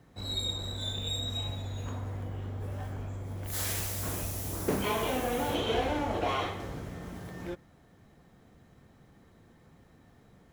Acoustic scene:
subway station